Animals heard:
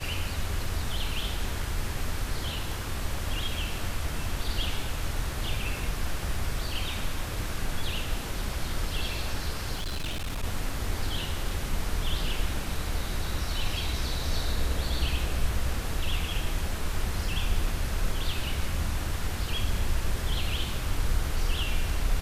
Ovenbird, Red-eyed Vireo